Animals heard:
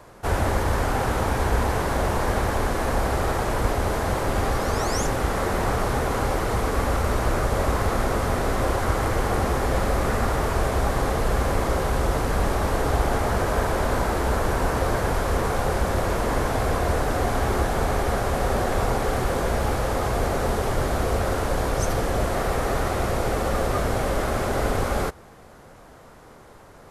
Wood Duck